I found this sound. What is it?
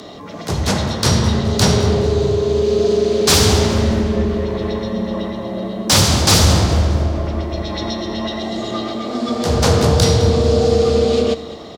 Scary Cinematic sound and drums
I used tweaked the scary sound and added drums for more tension building. Done in Music Studio.
Cinematic, drums, freaky, horror, Scary, tension